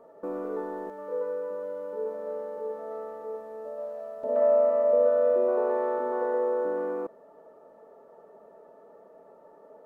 Micron Hi Tone 3
Alesis Micron Stuff, The Hi Tones are Kewl.
micron, electro, leftfield, beats, alesis, base, synth, kat, ambient, bass, chords, glitch, acid, idm